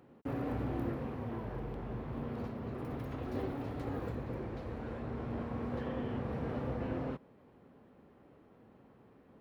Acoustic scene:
bus